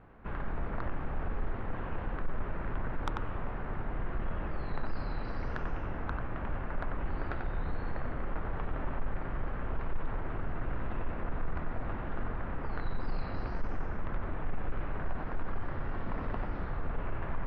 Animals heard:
Black-throated Blue Warbler, Eastern Wood pewee, Ovenbird, Red-eyed Vireo